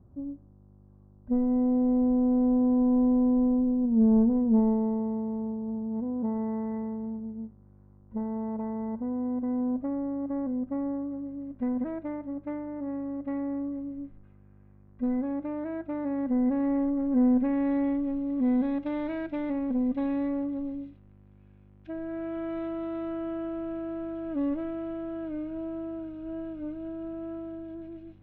Teak saxophone sounds like Duduk
Ethnic teak wooden saxophone. Sounds like Duduk.
ethno, sax, bamboo, Duduk, saxophone, wooden